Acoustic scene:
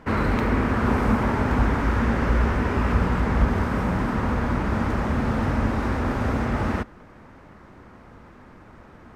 street